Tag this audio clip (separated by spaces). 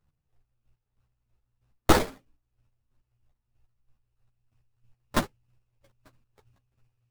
clang clank clanking clink iron metal metallic ting